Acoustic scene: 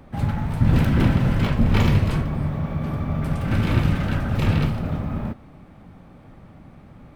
bus